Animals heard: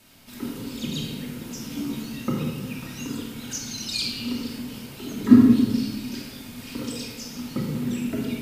Rüppell's Starling